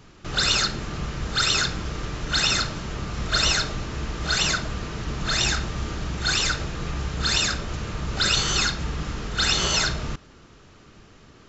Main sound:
slide rail